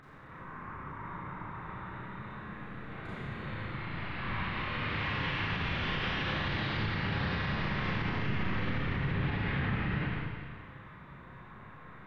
Red Arrows Jet Flyovers
The RAF Red Arrows Display Team recorded at the Royal International Air Tattoo, Fairford, UK. 15 July 2018
Air-Tattoo, Fighters, Jets